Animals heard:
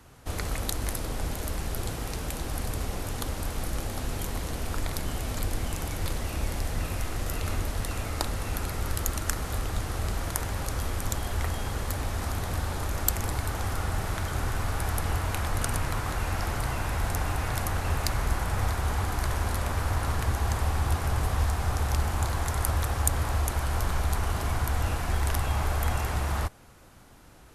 Northern Cardinal